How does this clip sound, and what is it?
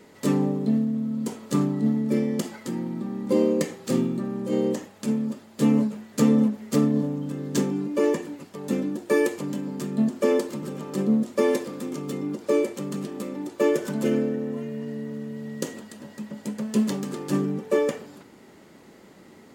My aCoustic funk
Uneek guitar experiments created by Andrew thackray
Guitar, strings